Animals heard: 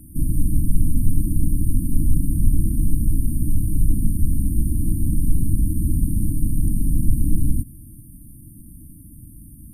Eastern Wood pewee, Pine Warbler, Red-eyed Vireo, Wood Thrush